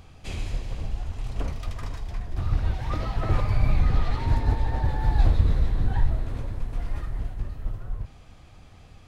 Disney's Big Thunder Mountain Railroad, A
An on-ride recording of Disney's "Big Thunder Mountain Railroad" ride at Disney's "Magic Kingdom". I have cut out all the segments of the ride that had sound designed elements (e.g. bats squeaking in the cave, sounds of goats, and sounds of mining operations etc.). What's left are the mechanical sounds and reactions of the people on the ride.
An example of how you might credit is by putting this in the description/credits:
The sound was recorded using a "H1 Zoom recorder" on 7th August 2017.
big, coaster, disney, mountain, railroad, ride, roller, rollercoaster, thunder